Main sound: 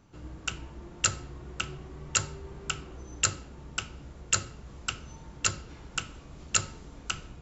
valve